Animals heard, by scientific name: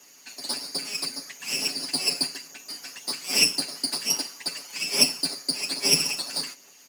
Dendropsophus minutus, Dendropsophus nanus, Leptodactylus podicipinus, Scinax fuscovarius